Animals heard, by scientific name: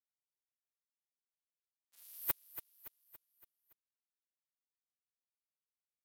Poecilimon affinis